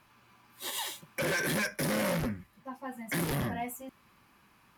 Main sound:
throat clearing